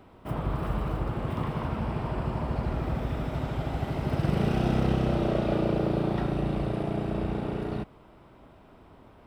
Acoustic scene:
residential area